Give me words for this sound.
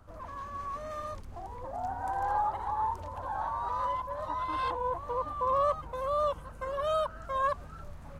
chicken on farm
field, chicken